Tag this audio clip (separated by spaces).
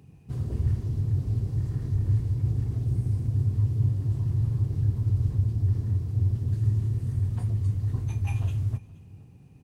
clank conductor dishes night noise passenger passenger-wagon railway rumble train travel trip wagon